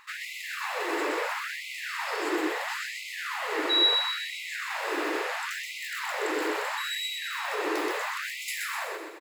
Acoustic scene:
subway station